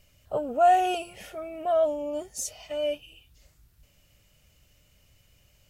'Away from all this hate'
A female voice singing a line that could be used in a song. :) (Sorry for lack of detail, I'm pretty busy nowadays)